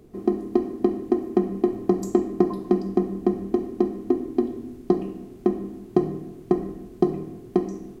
A drain after a water flow: The water seems to build up a physical-mechanic surface tension kept mass in the tube, opens and closes this bubble-entity producing a specific rhythm in the plughole resp. the drainage pipe. It pulses with various plops and splashs, starts off with a firework kind of beat but then one hears a differentiated rhythm of 4-strokes sequences with slugs before these etc. getting slower. Many minutes later it ends (beyond this track). The (hearable) cut is just the censorship of a small abortive piece -- left in to document the recording as recording.
drainage, rhythmic, drain, pulse, water, tube